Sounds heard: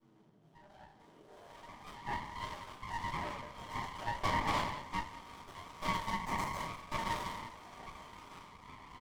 sink (filling or washing), domestic sounds and home sounds